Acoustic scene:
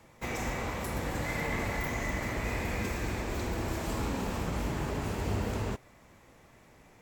subway station